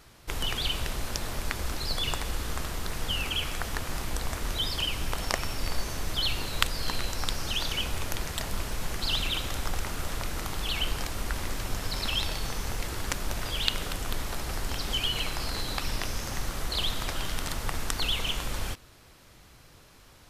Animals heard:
Black-throated Blue Warbler, Black-throated Green Warbler, Red-eyed Vireo